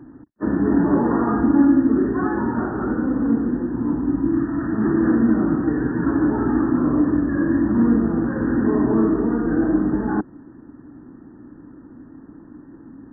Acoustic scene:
cafe